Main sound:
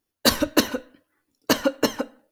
cough